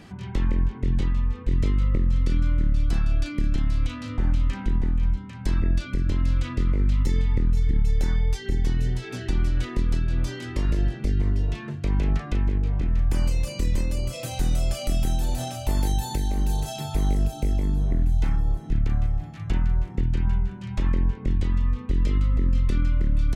Heavy - Jazzy Jam at 94 BPM key of D minor.
Music, Minor, BPM, 04, Loop, D